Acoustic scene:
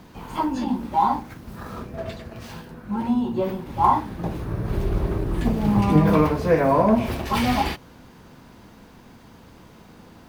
elevator